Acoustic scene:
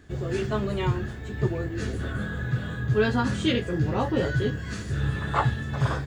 cafe